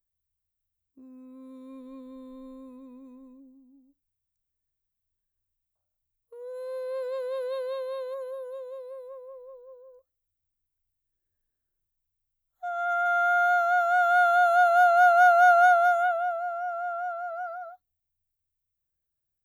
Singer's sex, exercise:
female, long tones